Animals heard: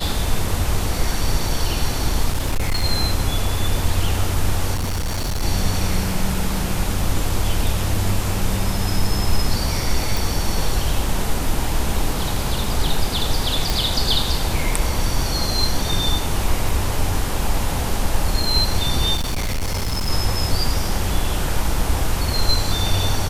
Black-capped Chickadee, Black-throated Green Warbler, Dark-eyed Junco, Ovenbird, Red-eyed Vireo